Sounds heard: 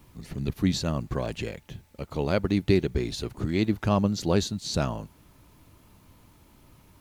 human voice